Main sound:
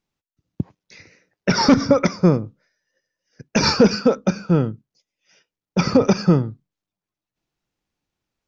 cough